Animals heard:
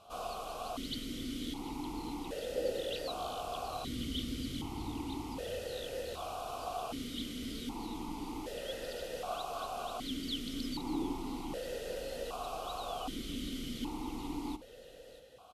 Erckel's Francolin, Eurasian Skylark